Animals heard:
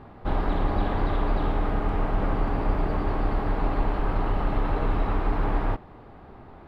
Ovenbird, Red-winged Blackbird